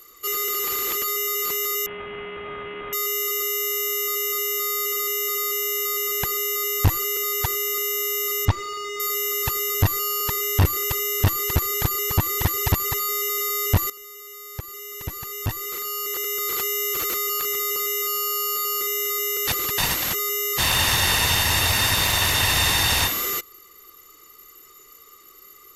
I ran the effect sends from my behringer mixer into the inputs after passing through a zoom bass processor. I added in static from a small radio to track 3 and sent that through the loop as well. I am cool.